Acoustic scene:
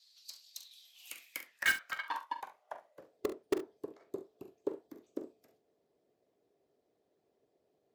kitchen